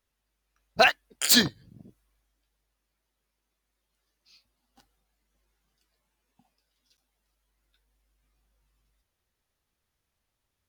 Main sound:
sneeze